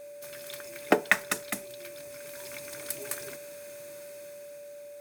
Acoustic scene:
kitchen